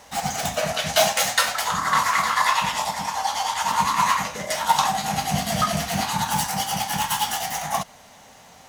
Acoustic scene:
restroom